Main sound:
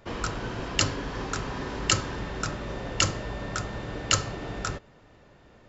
valve